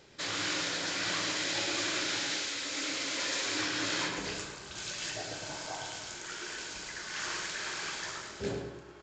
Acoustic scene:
restroom